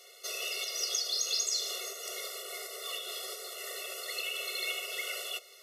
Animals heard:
American Robin, Chestnut-sided Warbler, Ovenbird, Red-eyed Vireo, Rose-breasted Grosbeak, Veery, Wood Thrush, Yellow-bellied Sapsucker